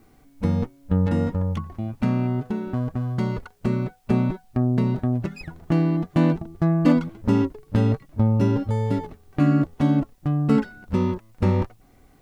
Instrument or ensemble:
acoustic guitar